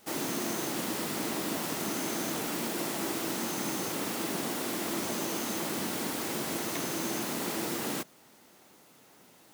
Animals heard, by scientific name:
Isophya modestior